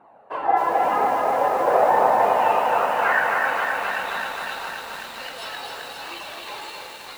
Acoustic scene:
cafe